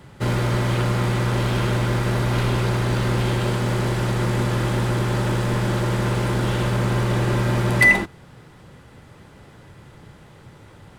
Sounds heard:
microwave oven, domestic sounds and home sounds